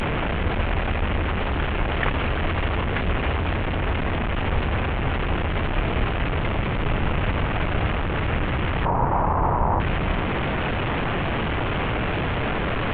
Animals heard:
Tufted Titmouse